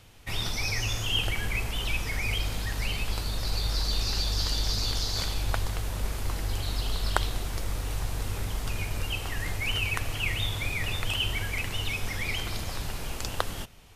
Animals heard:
Black-throated Blue Warbler, Chestnut-sided Warbler, Mourning Warbler, Ovenbird, Rose-breasted Grosbeak, Scarlet Tanager